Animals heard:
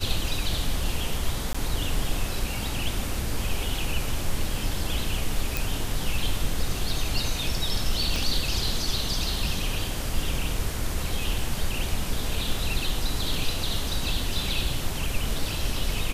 Indigo Bunting, Ovenbird, Red-eyed Vireo